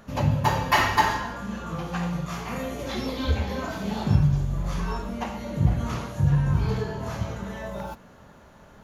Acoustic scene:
cafe